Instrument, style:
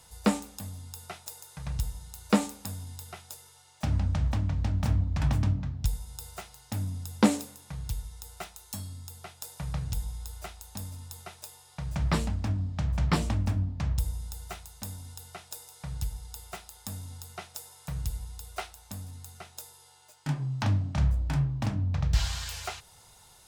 drum kit, latin